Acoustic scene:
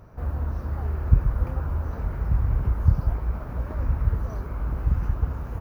park